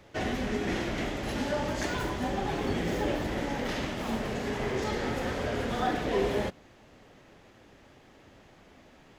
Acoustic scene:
crowded indoor